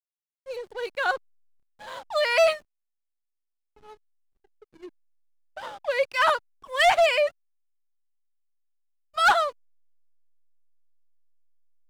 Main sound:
crying